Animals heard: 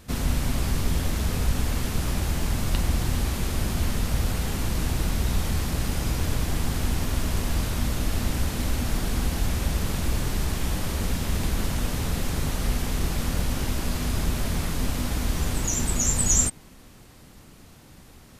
Black-and-white Warbler